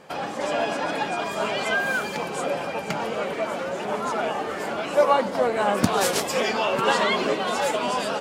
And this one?
bristol city centre